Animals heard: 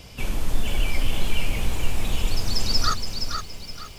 American Crow, American Robin, Chestnut-sided Warbler, Red-eyed Vireo